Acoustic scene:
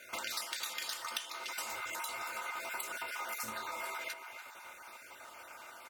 restroom